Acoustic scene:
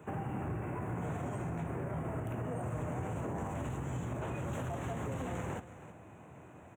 subway